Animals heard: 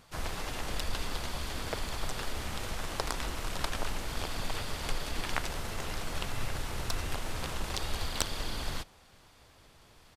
Pine Warbler, Red-breasted Nuthatch